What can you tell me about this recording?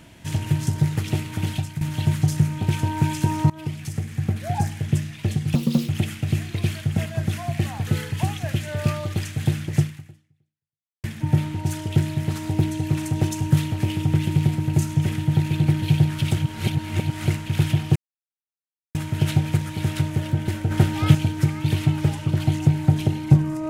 Mayan Dance Shakers Drumming Conch Horn Blow
A group dancing and drumming in the streets of Toronto
recorded on a Sony PCM D50 in XY pattern
shakers, horn, dance, blow, conch, drumming, mayan